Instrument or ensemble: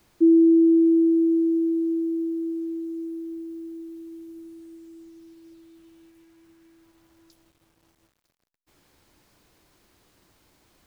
vibraphone